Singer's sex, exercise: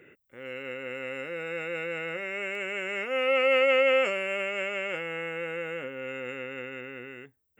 male, arpeggios